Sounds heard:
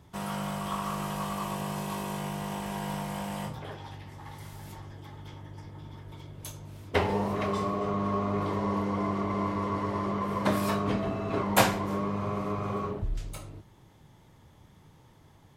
coffee machine